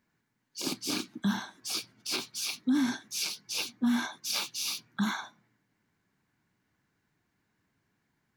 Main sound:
sniff